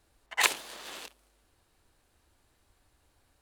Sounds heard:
fire